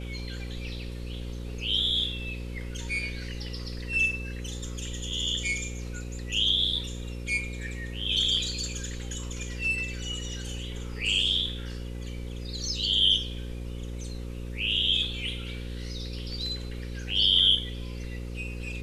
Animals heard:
Apapane, Warbling White-eye